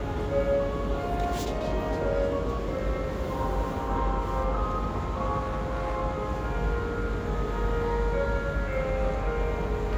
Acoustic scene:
subway station